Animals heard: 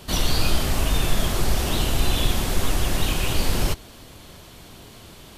Black-throated Blue Warbler, Blue Jay, Red-eyed Vireo